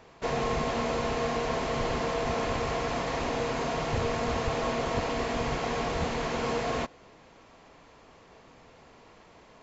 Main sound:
fan